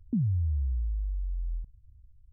bassdrop03short
This is a simple but nice Bass-Drop. I hope, you like it and find it useful.
bass, bassdrop, drop, deep, frequency, low, sample, bass-drop, low-frequency, sine